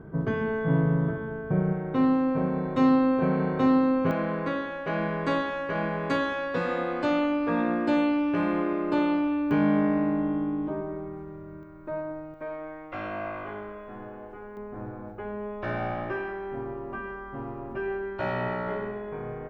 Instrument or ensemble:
solo piano